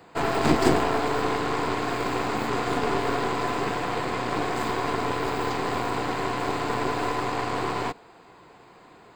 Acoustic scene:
subway